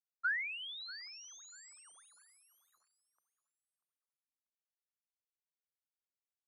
0Hz to 22500kHz in 5 seconds
Sine wave sweep from 0 Hertz to 22.5 kilohertz generated in Audacity.